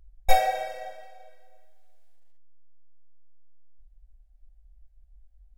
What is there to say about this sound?
Menu Interface - Confirm 003
This was made to emulate the classic sounds of SNES era video games.